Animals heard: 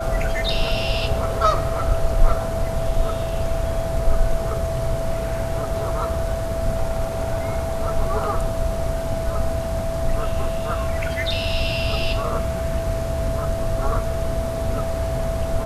Canada Goose, Red-winged Blackbird